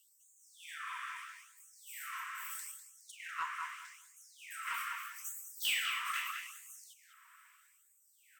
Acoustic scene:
cafe